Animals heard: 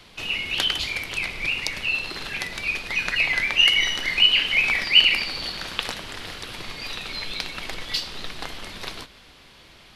Apapane, Red-billed Leiothrix